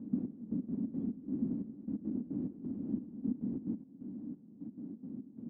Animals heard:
Blackburnian Warbler